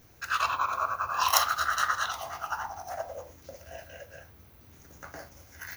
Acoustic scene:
restroom